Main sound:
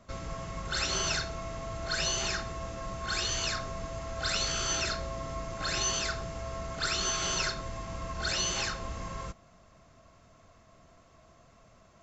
slide rail